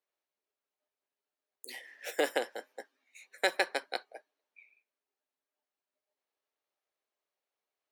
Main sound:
laughter